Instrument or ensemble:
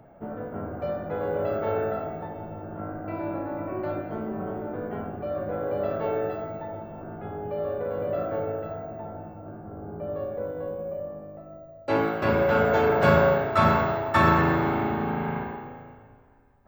solo piano